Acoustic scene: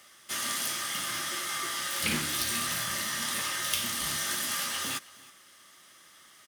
restroom